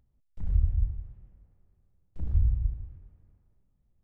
Heavy Dinosaur Footsteps Jurassic Park Water
Large, heavy footsteps like that of a dinosaur or other large creature.
dinosaur, effect, footsteps, Heavy, Jurassic, park, Raptor, Rex, ripple, t-rex, Tyrannosaurus, Velociraptor, water, world